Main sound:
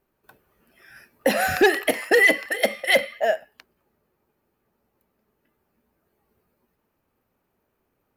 cough